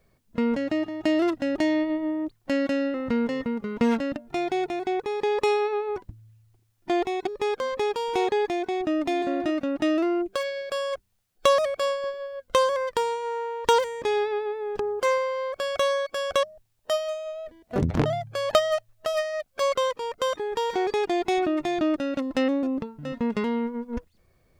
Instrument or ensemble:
acoustic guitar